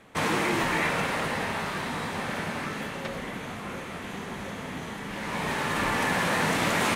Japan Tokyo Shinjuku Pachinko Noise Doors Opening
In front of a Shinjuku pachinko parlor (casino/arcade). By far not the noisiest Pachinko place I heard In Japan. Somehow this one recording has a nice spatial (stereo) effect.
One of the many field-recordings I made in Tokyo. October 2016. Most were made during evening or night time. Please browse this pack to listen to more recordings.
casio, parlor, pachinko, Japanese, noise, Shinjuku, spatial, Japan, doors-opening, chaos, arcade, cacaphony, cacophony, Tokyo